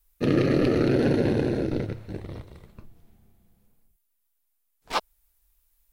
Kind of lizardy, but could be fine for something feline as well.
Recorded into Pro Tools with an Audio Technica AT 2035 through the Digidesign 003's preamps. Some time stretching and pitch shifting to get the character right as well.